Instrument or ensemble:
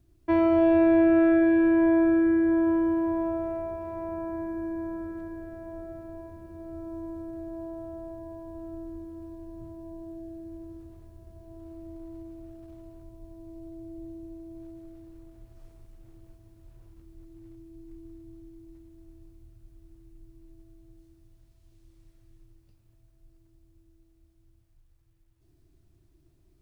grand piano